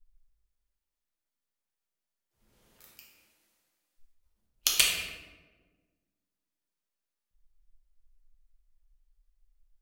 1. ballpoint clicking
ballpoint pen clicking
CZ, Czech, Panska